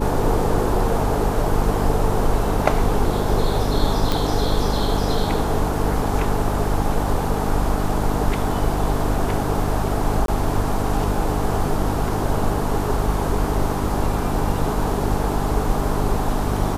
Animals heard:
Black-throated Green Warbler, Hermit Thrush, Ovenbird